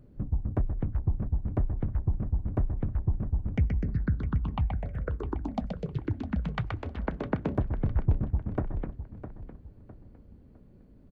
FILTERED DRUMLOOP 3
A filtered drumloop, pitched down 1 octave, Phaser